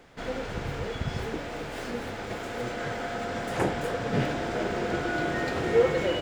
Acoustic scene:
subway